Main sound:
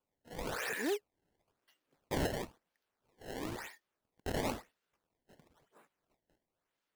sneeze